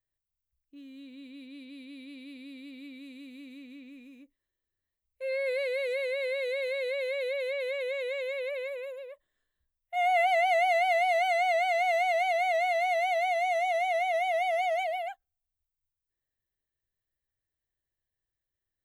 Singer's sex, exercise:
female, long tones